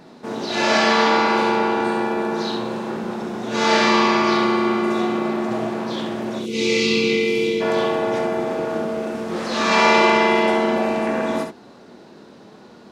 bell striking 11 near Concatedral de Santa Maria de la Redonda (Logrono, Spain). Shure WL183, Fel preamp, PCM M10 recorder